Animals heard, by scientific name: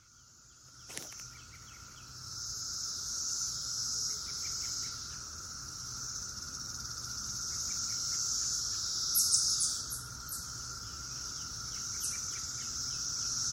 Magicicada septendecim